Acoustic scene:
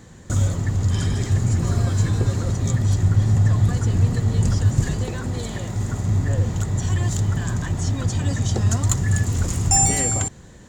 car